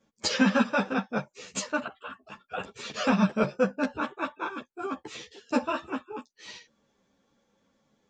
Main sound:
laughter